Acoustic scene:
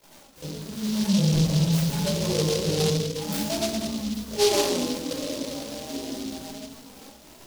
elevator